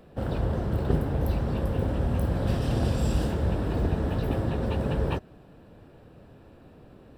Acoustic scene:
residential area